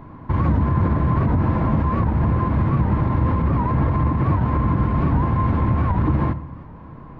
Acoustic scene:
car